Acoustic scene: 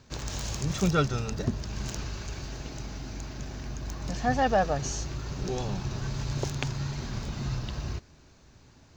car